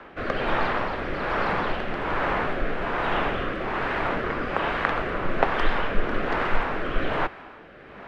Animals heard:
Ovenbird, Red-eyed Vireo